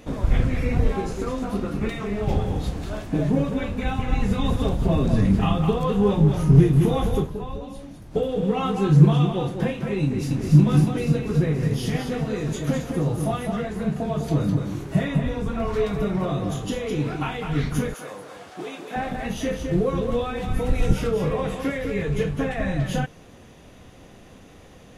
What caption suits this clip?
One of the many stores near Times Square (NYC) which are perpetually going out of business installed this public address system recently and was "going to town" trying to bring in customers. It didn't really appear to be impressing anyone.
barker, new-york-city, pitch-man, public-address, sale, sidewalk, times-square